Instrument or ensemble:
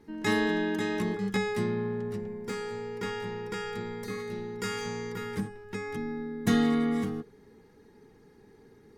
acoustic guitar